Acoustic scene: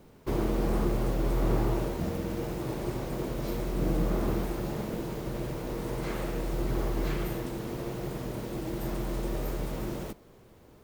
elevator